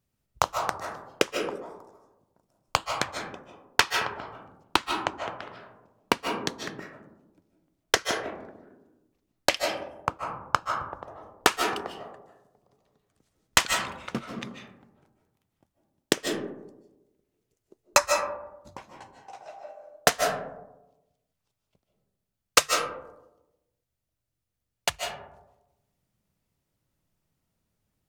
Dropping, hitting, throwing coconuts onto a concrete floor.
coconut, crack, drop, foley, hit, impact, smash